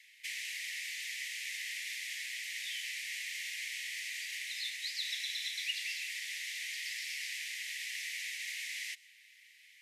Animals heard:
Fox Sparrow